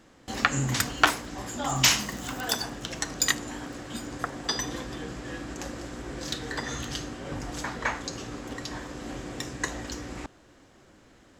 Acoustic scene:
restaurant